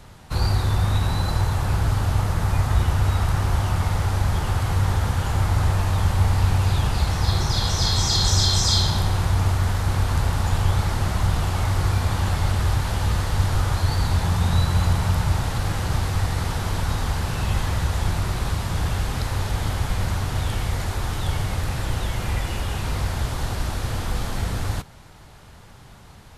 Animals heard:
Eastern Wood-Pewee, Northern Cardinal, Ovenbird